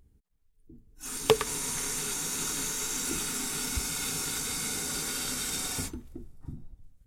filling the water
cleaning, house, housework